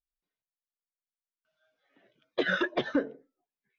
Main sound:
cough